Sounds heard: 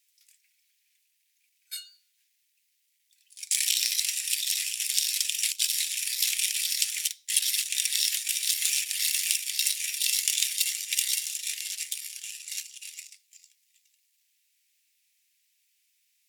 coffee machine, cutlery dishes